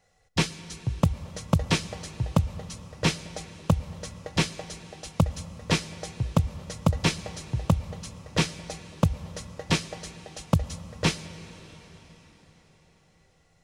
hunter 90bpm
90 bpm oldskoolish pretty sharp hiphop beat with percussions, done by me around 2001.
breakbeat, fat, hiphop